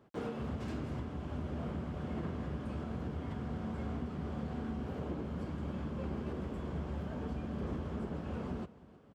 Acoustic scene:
subway